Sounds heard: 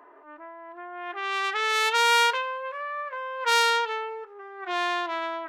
trumpet, brass instrument, musical instrument, music